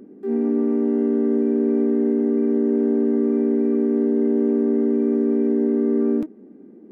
Adagio from organ C4 and violin A4
The beginning of Albinoni's Adagio in G minor constructed completely from just two tones, using time and frequency scale transformations. This was a peer assignment for 2015 ASPMA course.
The starting tones were these: